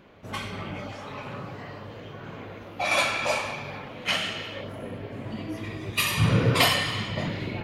Recorded in a cafe in a large Victorian room